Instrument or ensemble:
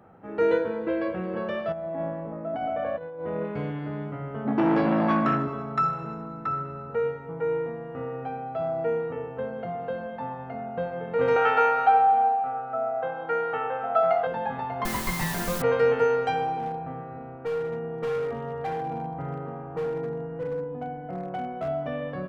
solo piano